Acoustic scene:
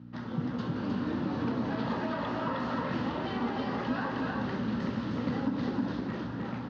crowded indoor